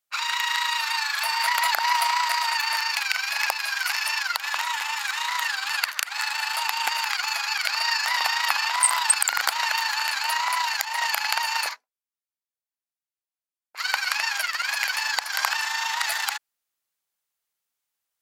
Close-recording of an electric pepper mill.
electric, motorized, pepper-mill